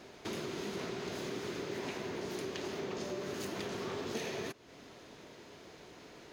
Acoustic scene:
subway station